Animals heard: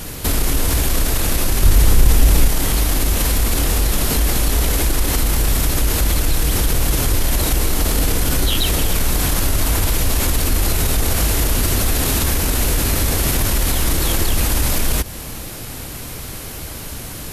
Eurasian Skylark